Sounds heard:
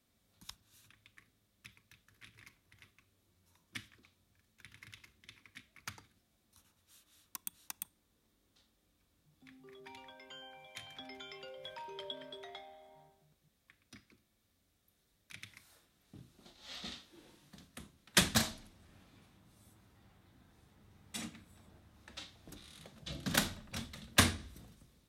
keyboard typing, phone ringing, window open close